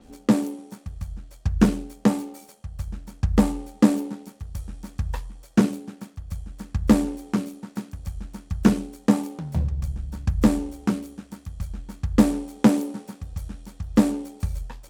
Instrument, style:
drum kit, rock